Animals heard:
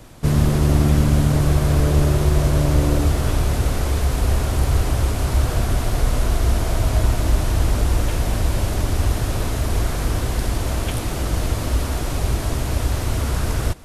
unidentified bird